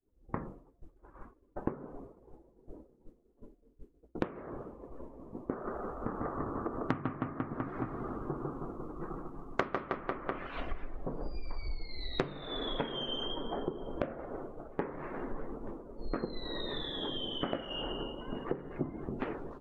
Fireworks, recorded with a Zoom H1.